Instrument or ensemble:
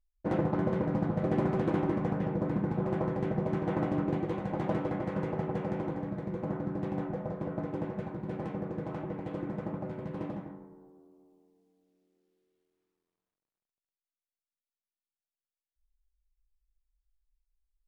timpani